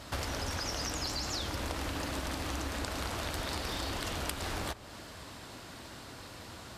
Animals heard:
Chestnut-sided Warbler, Mourning Warbler